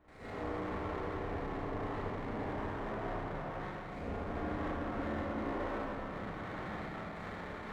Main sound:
power drill